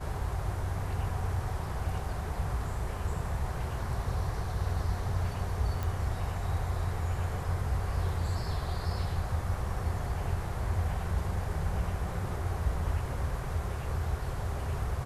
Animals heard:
Common Yellowthroat